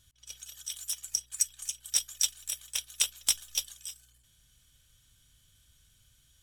Me shaking a piggy bank/coin bank.
Recorder on a Neewer-N700.